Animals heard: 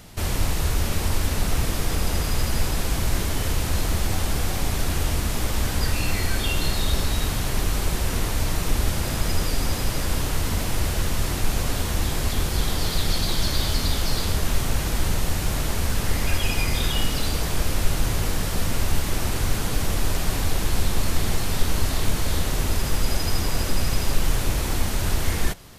Broad-winged Hawk, Dark-eyed Junco, Ovenbird, Swainson's Thrush